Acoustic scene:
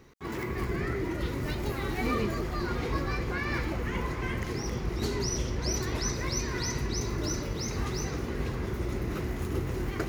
residential area